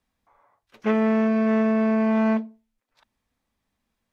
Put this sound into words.
Sax Baritone - A3 - bad-richness
Part of the Good-sounds dataset of monophonic instrumental sounds.
instrument::sax_baritone
note::A
octave::3
midi note::45
good-sounds-id::5514
Intentionally played as an example of bad-richness
baritone, good-sounds, neumann-U87, sax